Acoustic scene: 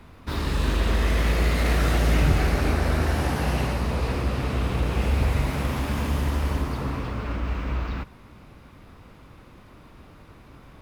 street